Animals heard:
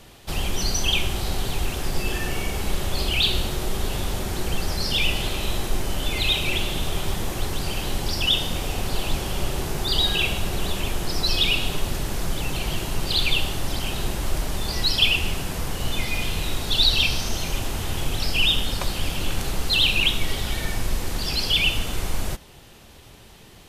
Black-throated Blue Warbler, Red-eyed Vireo, Wood Thrush